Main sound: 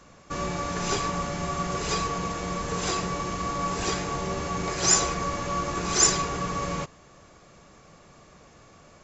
slide rail